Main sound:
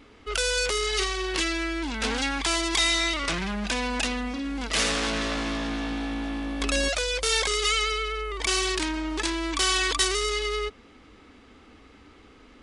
guitar